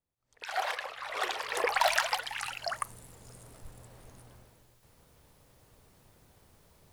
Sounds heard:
splash and splatter, liquid